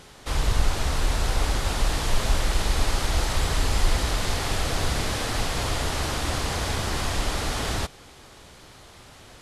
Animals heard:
Black-capped Chickadee